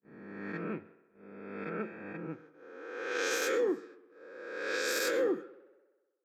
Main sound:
sneeze